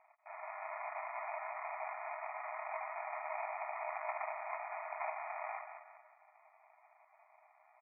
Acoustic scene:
street